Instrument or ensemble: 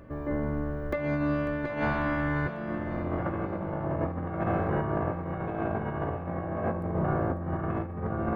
solo piano